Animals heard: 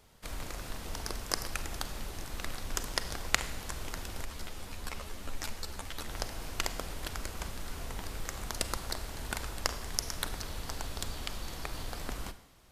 Ovenbird